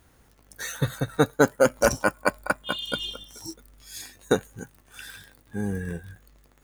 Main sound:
laughter